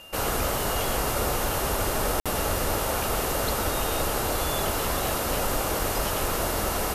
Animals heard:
Hermit Thrush, White-crowned Sparrow, unidentified bird